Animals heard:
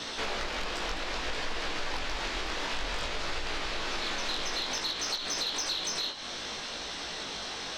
Ovenbird